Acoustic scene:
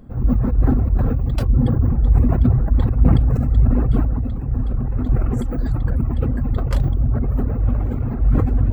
car